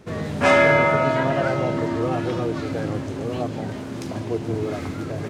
20110220 street.churchbell.02
people walking and talking, and slow pealing from church bells in background. Recorded in the surroundings of the Cordoba (S Spain) cathedral with PCM M10 recorder internal mics
bell, field-recording, pealing, street-noise, talk